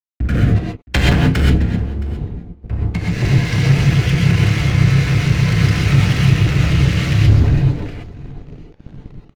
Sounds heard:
cutlery dishes, running water